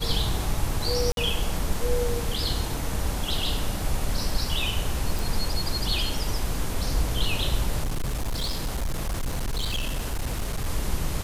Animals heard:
Mourning Dove, Red-eyed Vireo, Yellow-rumped Warbler